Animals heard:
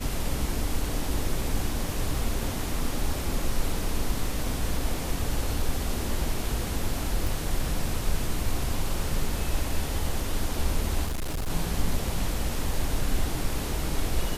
Hermit Thrush